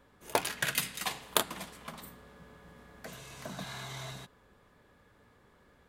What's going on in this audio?
20141118 candymachine H2nextXY
Sound Description: Einwerfen von Geld und Ausgabe eines Schokoriegels - Inserting Money and getting a chokolade bar.
Recording Device: Zoom H2next with xy-capsule
Location: Universität zu Köln, Humanwissenschaftliche Fakultät, Gebäude 213, Gang Erdgeschoss.
Lat: 6°55'14"
Lon: 50°56'1"
Date Recorded: 18.11.2014
Recorded by: Oliver Prochazka and edited by Vitalina Reisenhauer
Cologne, Field-Recording, University